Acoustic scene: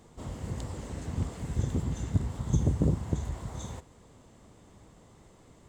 street